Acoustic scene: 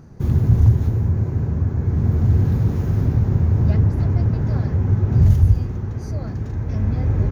car